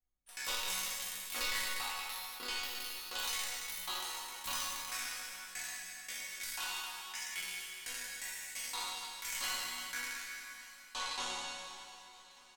This was created as the sound of bullets hitting robots. I dropped coins on a music stand and then pitch shifted them. Oktava 012 microphone through Neve preamp and Apogee Mini-Me A/D.